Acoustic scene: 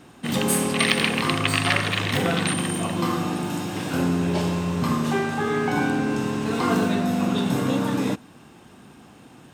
cafe